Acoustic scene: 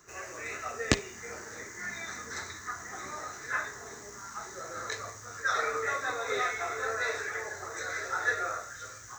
restaurant